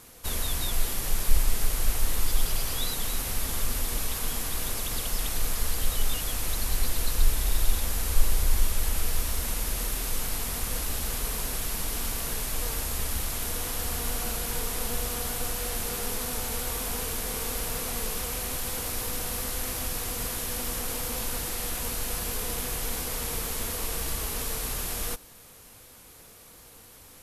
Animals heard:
Eurasian Skylark